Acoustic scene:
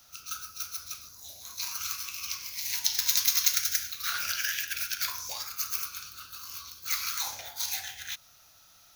restroom